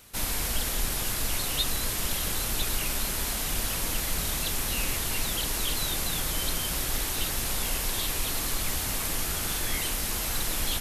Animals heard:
Eurasian Skylark